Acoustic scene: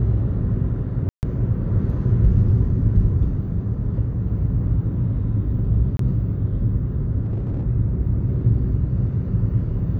car